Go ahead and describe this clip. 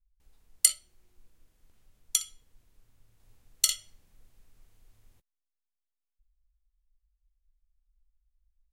METLImpt Sai Weapon Foley Light, Strike
I recorded my Sai to get a variety of metal impacts, tones, rings, clangs and scrapes.